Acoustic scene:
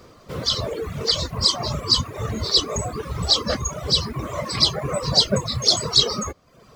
park